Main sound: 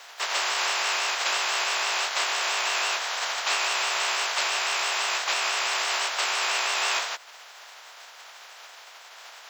slide rail